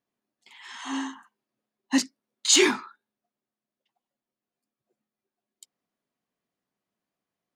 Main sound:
sneeze